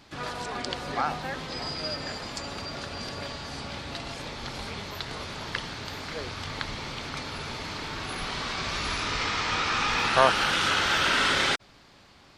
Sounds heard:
bus, motor vehicle (road), vehicle